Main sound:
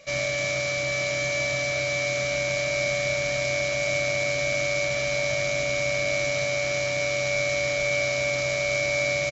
pump